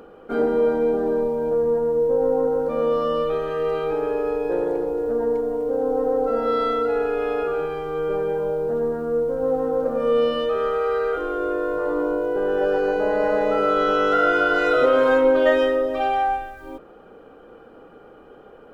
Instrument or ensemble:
wind octet